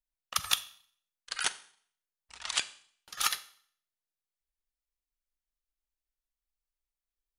awp reload sound 2
Version 2 of the Awp sniper reload sound
AWP, L96, Reload